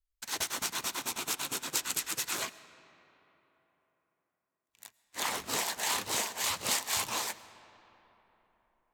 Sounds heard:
tools